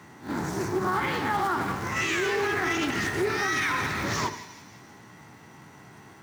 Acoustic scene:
park